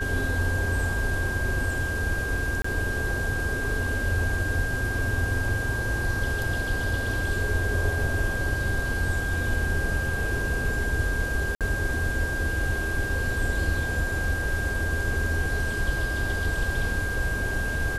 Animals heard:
Northern Waterthrush, Tufted Titmouse, Veery